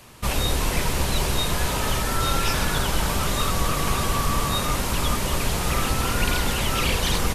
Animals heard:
Pygmy Batis